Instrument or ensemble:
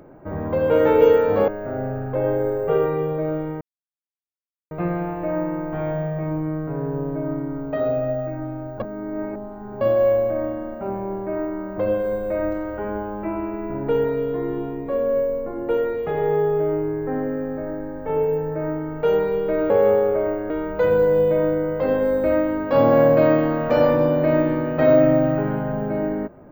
solo piano